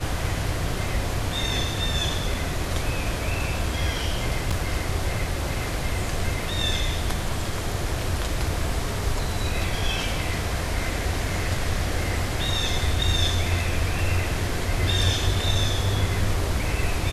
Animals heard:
Black-capped Chickadee, Blue Jay, White-breasted Nuthatch